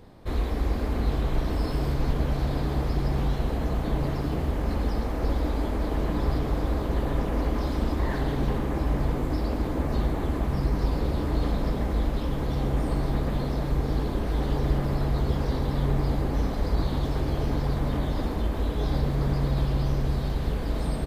marv sound mix 1
Have mixed the following samples together - kettle boiling by ERH, and an urban morning noise (which I can longer seem to find on here). They are both from this site.